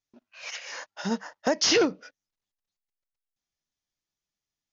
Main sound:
sneeze